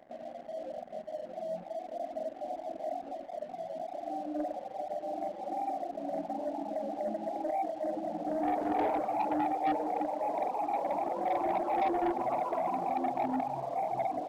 Unsettling, other-worldly sounds created by a reverb circuit with self-limiting feedback and rather extreme modulations on its delays (essentially, a "chorus" effect). It is invitingly interesting in some portions, creepy and downright scary in others. At around 1:51 you can hear some odd vocalizations mixed in to the input of the circuit to create some horror-like background effects, though in many places what sounds like screaming is actually just the sound of the circuit itself. The "circuit" is a virtual circuit I created in Analog Box 2, which created the sound output, but I also used Cool Edit Pro to mix together 4 different runs (one of which was long enough that I divided into two separate and distinct-sounding components). The waveform may look relatively uniform, and there are longish portions that sound mostly the same, but don't be fooled; it does have very different flavors over the course of time.
ambient, background, cinematic, horror, sci-fi, screaming, swirling, synthetic, turbulence